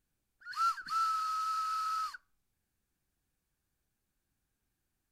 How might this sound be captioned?
it's just a train whistle.
train, whistle